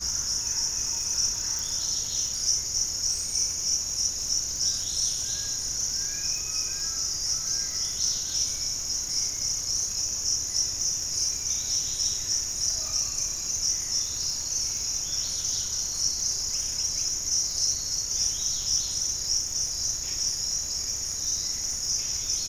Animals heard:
Black-capped Becard, Dusky-capped Flycatcher, Dusky-capped Greenlet, Fasciated Antshrike, Hauxwell's Thrush, Thrush-like Wren, Undulated Tinamou